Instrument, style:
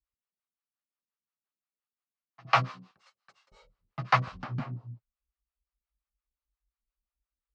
drum kit, funk